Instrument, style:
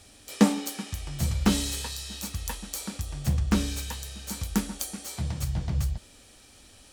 drum kit, jazz